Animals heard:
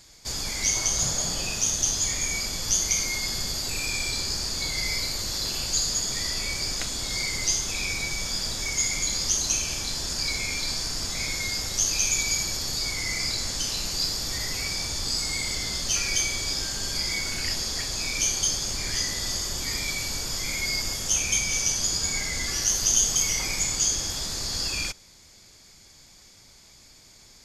Hauxwell's Thrush, Little Tinamou, Spix's Guan, unidentified bird